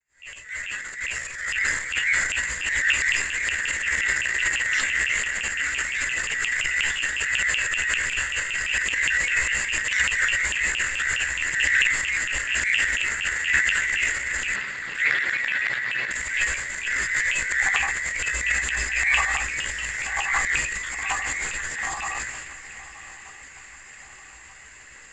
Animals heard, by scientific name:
Boana bischoffi, Boana prasina, Sphaenorhynchus surdus